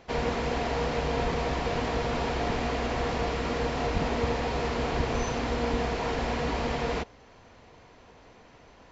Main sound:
fan